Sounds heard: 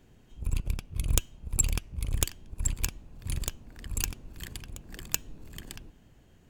mechanisms